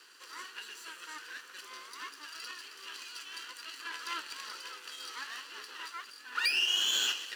Playground children 02
Children playing on a playground in a park (german and ohter languages)
High Quality Digital Stereo Record
playschool, yard, park, children, play, Playground, german, sandbox, outdoor, playing